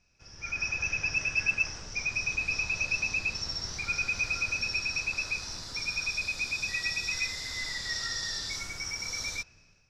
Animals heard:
Black-faced Antthrush, Plain-winged Antshrike, Thrush-like Wren, White-throated Toucan, unidentified bird